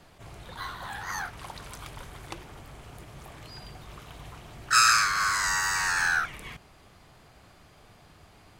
Seagull Calls
Seagulls at Dublin Zoo
birds, calls, cries, pond